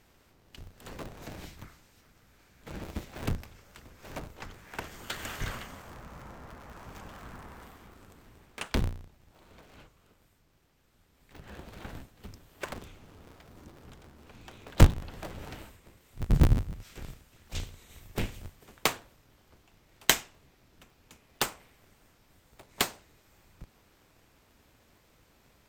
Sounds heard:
footsteps, light switch, window open close